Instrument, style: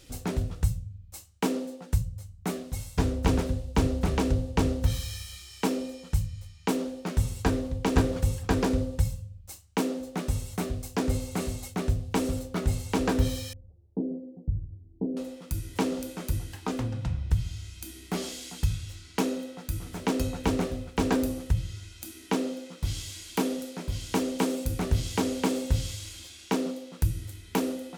drum kit, funk